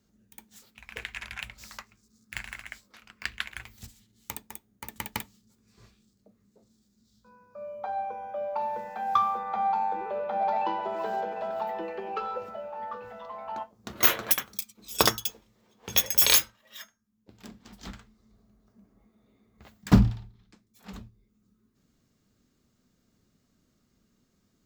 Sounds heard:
cutlery dishes, keyboard typing, phone ringing, window open close